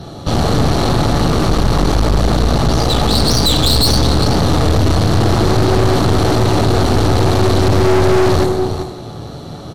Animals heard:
Common Yellowthroat